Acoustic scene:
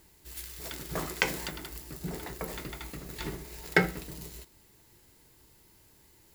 kitchen